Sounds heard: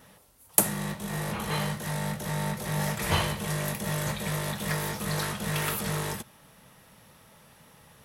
coffee machine, wardrobe drawer open close